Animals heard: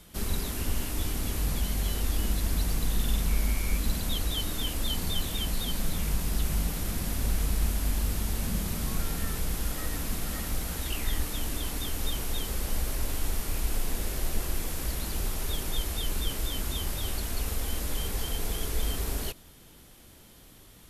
Chinese Hwamei, Erckel's Francolin, Eurasian Skylark